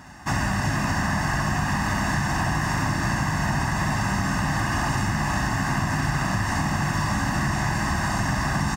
20170628 Heavy Rain in Bangkok 03
Heavy rain in Bangkok, Thailand, recorded inside the house.
Microphone: MXL V67 -> Audio Interface: Focusrite 2i4
lightning, nature, rain, shower, storm, thunder, thunderstorm, weather